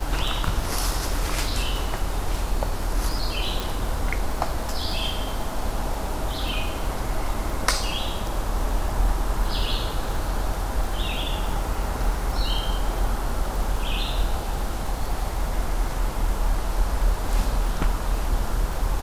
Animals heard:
Eastern Wood pewee, Red-eyed Vireo